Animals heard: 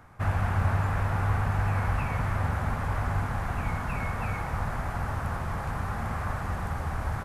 Tufted Titmouse